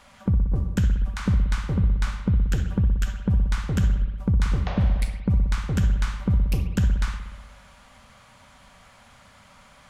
flipside-techno-05
A techno loop with something that sounds like a brushed synthetic snare, claps and finger snaps and funky kicks added.
techno, spaced, loop